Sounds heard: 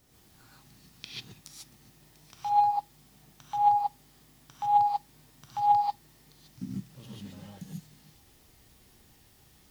telephone, alarm